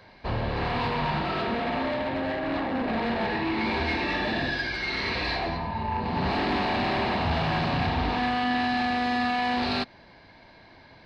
mach g 28lgmp2
A very noisy feedback driven guitar sample made with my Strat and heavy with effects.
electronic, feedback, guitar, loop, monster, music, noise, processed, rhythmic, roar